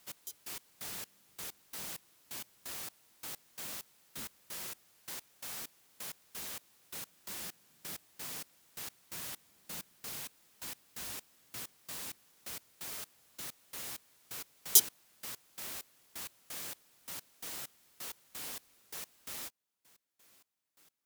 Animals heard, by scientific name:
Odontura aspericauda